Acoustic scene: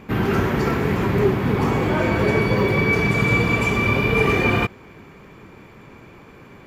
subway station